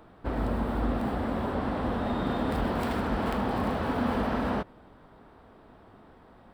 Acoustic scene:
subway station